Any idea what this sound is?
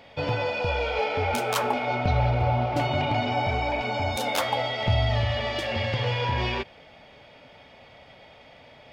Experimental Guitar and drum machine
this song is easy guitar composition in Bm tonality, where I first experimenting with drum-machine.
echo, drums, lo-fi, atmospheric, reverberation, experimental, distortion, song, music, rock, guitar, ambient, drum-machine, elecric-guitar, electronic, solo, psychedelic, noise, delay, Bm-chord